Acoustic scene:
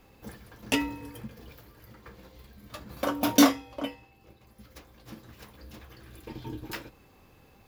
kitchen